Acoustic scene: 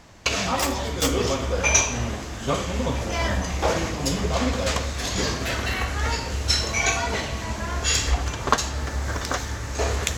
crowded indoor